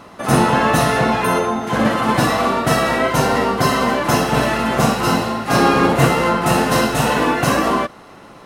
Merry Go Round
Carousel in Griffith Park, Los Angeles, California. Field recording 01/20/2013 using a Sony PCM-D50 with internal microphone and wind screen.